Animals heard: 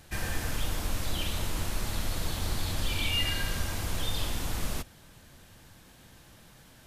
Ovenbird, Red-eyed Vireo, Wood Thrush